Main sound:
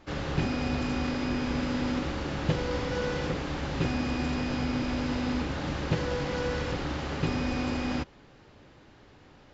slide rail